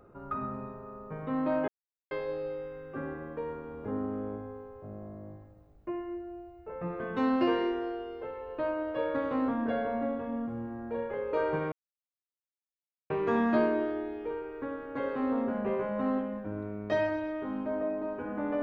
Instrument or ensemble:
solo piano